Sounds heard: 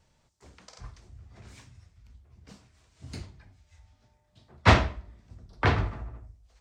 footsteps, wardrobe drawer open close